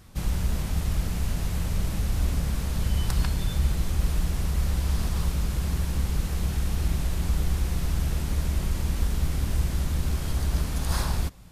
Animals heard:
Hermit Thrush